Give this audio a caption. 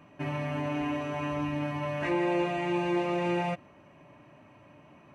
Wicked Marcato Dump
Some quick orchestra peices I did I broke it down peice
by piece just add a romantic pad and there you go, or build them and
then make the rest of the symphony with some voices and some beatz..... I miss heroin....... Bad for you....... Hope you like them........ They are Russian.
ambient, happiness, melody, love, orchestra